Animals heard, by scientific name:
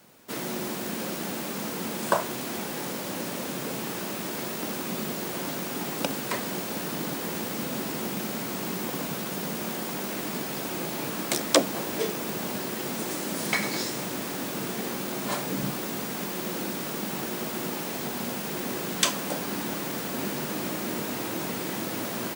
Chorthippus mollis